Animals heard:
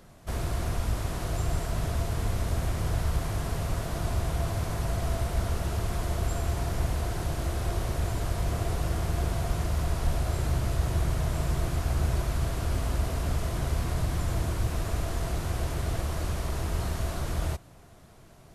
Black-capped Chickadee